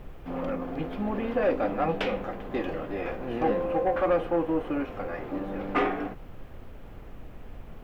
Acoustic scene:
restaurant